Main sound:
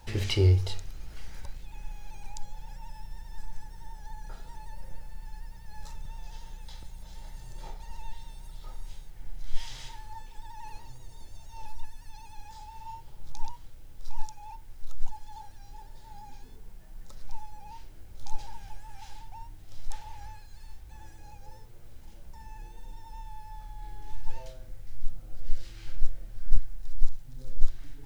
mosquito